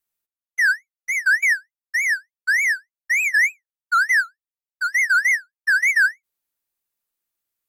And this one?
sonido emulado en reason